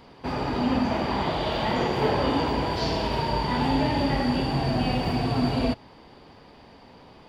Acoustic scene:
subway station